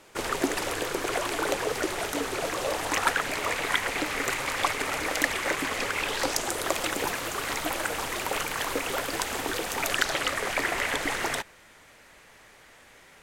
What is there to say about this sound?
GLUCKERN 12SEK
babbling, brook, creek, flow, gurgle, liquid, relaxing, river, stream, trickle, water